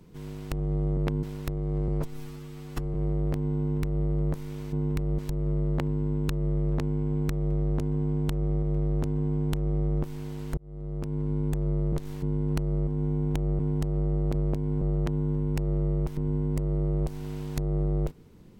EM magnetic valve04
electromagnetic scan of a magnetic valve opening and closing in a 4 step pattern with interruptions through noise. sounds a lot like synthesized sound.